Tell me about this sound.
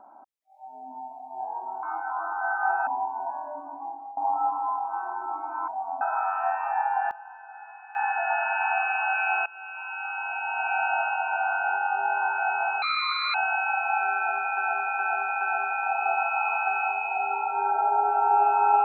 om-mani-padme hum
energy transfer ambient sound effect